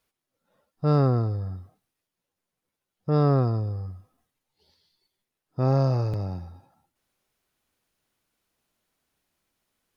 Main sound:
sigh